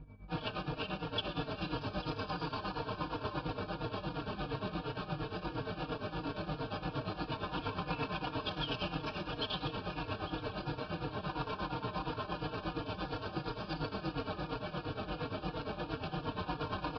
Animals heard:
Black-headed Grosbeak, Hermit Warbler, Orange-crowned Warbler